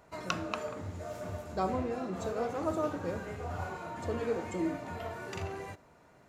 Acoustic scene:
restaurant